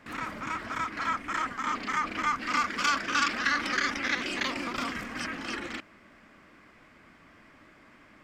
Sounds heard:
gull and seagull, bird, wild animals, animal